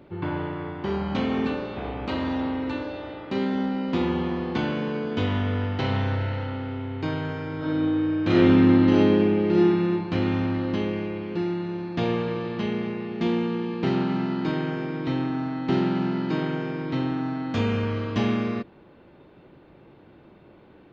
Classical Piano Loop
Tried to made a brief loop that sounded like classical or something, 97 bpm